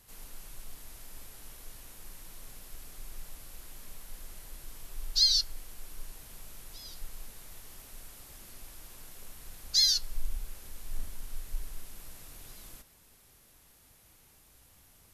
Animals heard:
Hawaii Amakihi